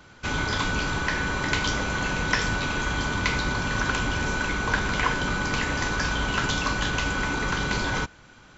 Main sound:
pump